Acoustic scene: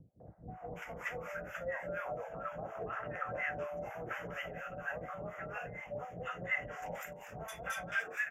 elevator